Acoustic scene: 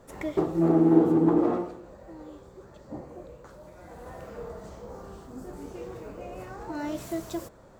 cafe